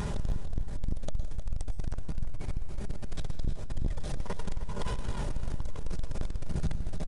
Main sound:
mosquito